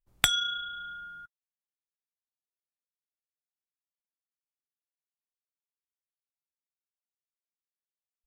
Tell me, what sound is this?
OWI Crystal class ping
crystal class being flicked
chime, crystal, ding, ping, ting